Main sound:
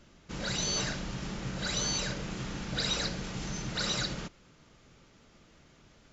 slide rail